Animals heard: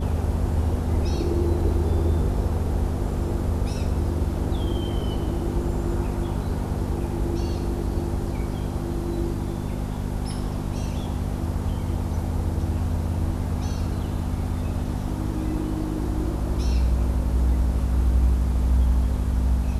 Gray Catbird, Red-winged Blackbird